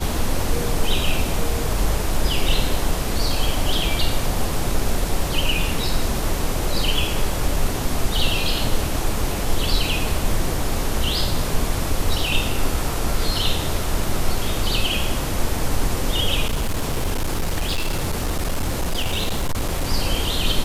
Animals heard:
Red-eyed Vireo